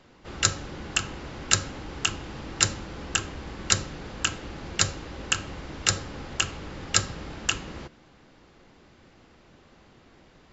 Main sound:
valve